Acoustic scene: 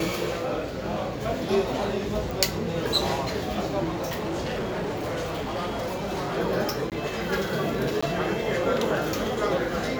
cafe